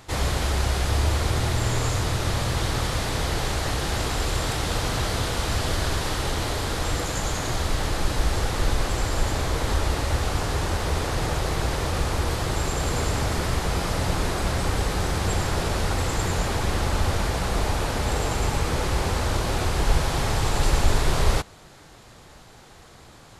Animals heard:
Black-capped Chickadee